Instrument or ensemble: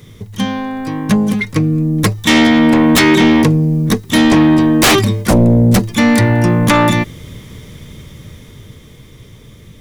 acoustic guitar